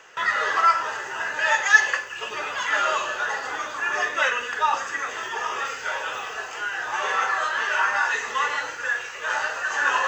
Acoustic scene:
crowded indoor